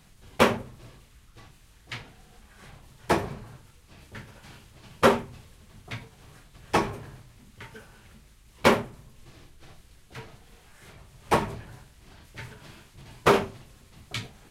0359 Water mill
Water mill inside a traditional house at Gyeongbokgung Palace.
20120711